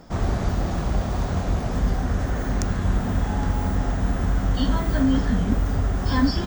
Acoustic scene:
bus